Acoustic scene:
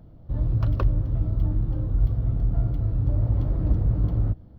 car